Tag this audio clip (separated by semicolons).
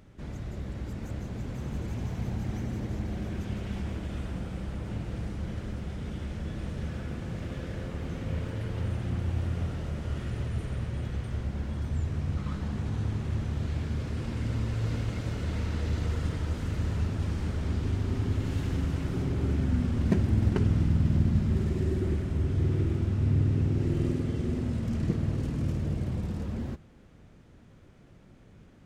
highway; ambient; rush-hour; trucks; cars; road; freeway; brakes; traffic